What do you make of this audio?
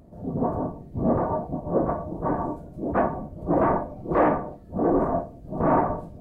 lastra percussion thunder
thunder percussion - lastra orchestral instrument
thunder, lastra, storm, lightning, thunderbolt